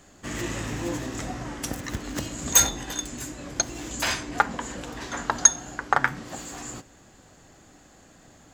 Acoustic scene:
restaurant